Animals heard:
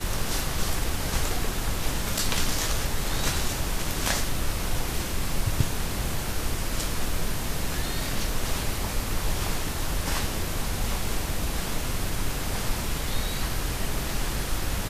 Hermit Thrush